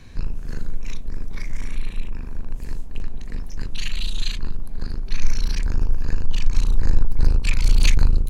I recorded my cat Tails eating a treat. She was purring and making weird noises as she ate. Have fun! It's cool to speed it up / slow it down :D
cat, eating, field-recording, purring, sound, weird